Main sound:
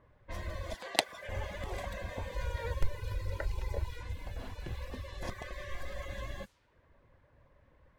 mosquito